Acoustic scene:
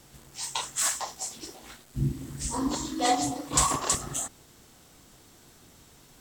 elevator